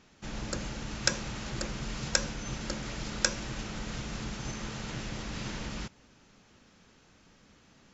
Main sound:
valve